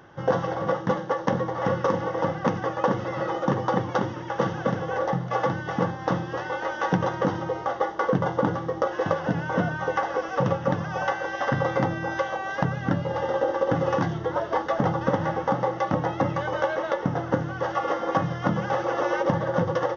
7 theyam dancer goes back to shrine
Fire dancer returns to the shrine courtyard to commune with the villagers